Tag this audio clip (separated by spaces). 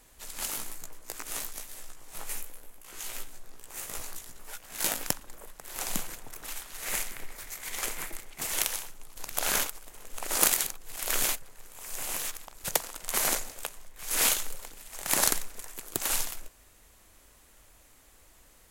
Soundfx Finnish-Broadcasting-Company Varvikko Yleisradio Forest Patikoida Trekking Tehosteet Yle Underbrush Hike Askeleet Walk Retkeily Patikointi Trek Rustle